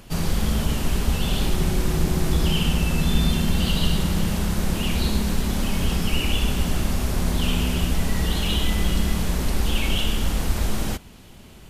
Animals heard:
Hermit Thrush, Red-eyed Vireo